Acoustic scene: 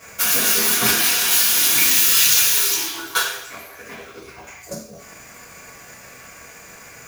restroom